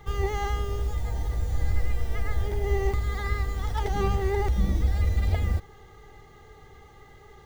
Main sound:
mosquito